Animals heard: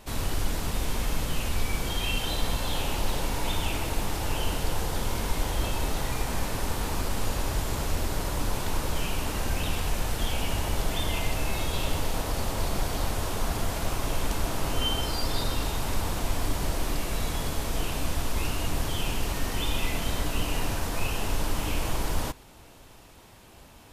Hermit Thrush, Scarlet Tanager